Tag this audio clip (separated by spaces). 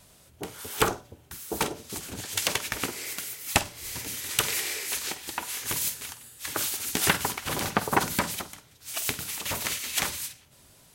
book gentle handling light page paper script